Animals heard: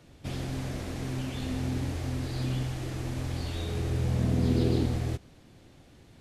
Red-eyed Vireo